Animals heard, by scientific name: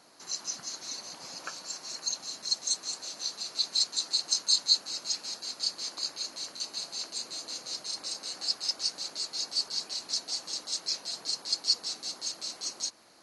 Cicada orni